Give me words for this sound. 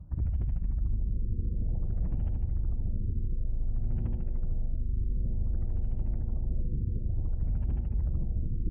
A stationary helicopter sound made using GarageBand. Hope you enjoy!
ambience, ambient, cool, helicopter, helicopter-stationary